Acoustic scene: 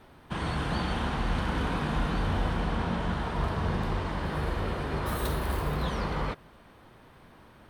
street